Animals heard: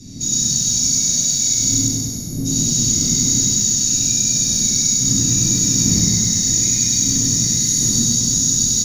Goeldi's Antbird, Hauxwell's Thrush, Plain-winged Antshrike, Plumbeous Pigeon, Thrush-like Wren